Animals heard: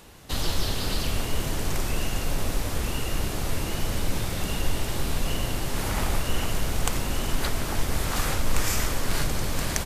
Northern Waterthrush